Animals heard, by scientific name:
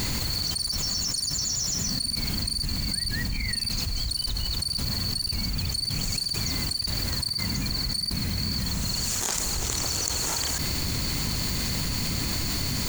Gryllus campestris